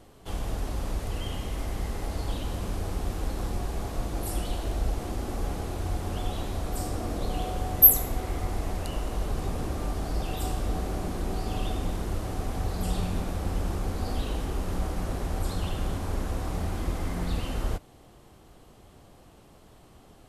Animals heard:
Red-eyed Vireo